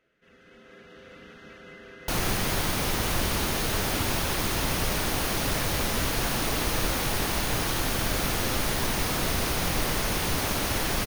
Mecha - Effects - Sequences - Ambience 06
metal, noise, ambience, industrial, drone, transformers, futuristic, fx, creature, mecha, mechanism, SciFi, sci-fi, soundeffect, mechanical, glitch, future, machine, motor, factory, effect, industry, android, robot, engine, movement, electric, space, sound-design, sfx